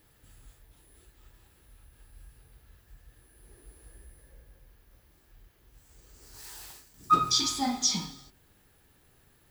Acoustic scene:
elevator